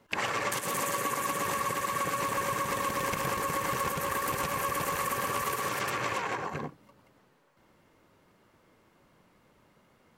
New pencil inserted, electric pencil sharpener sharpens for five seconds, pencil removed, motor dies.
sharpener, pencil